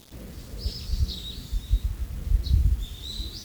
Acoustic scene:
park